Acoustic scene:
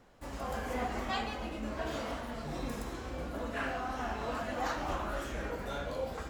restaurant